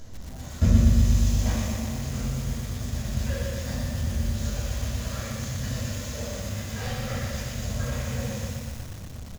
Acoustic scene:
kitchen